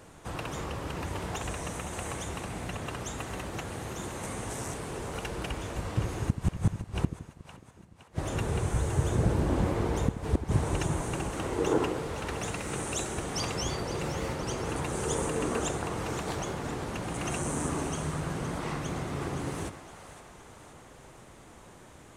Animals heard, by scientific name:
Yoyetta cumberlandi